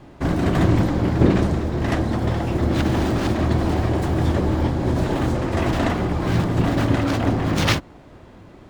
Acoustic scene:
bus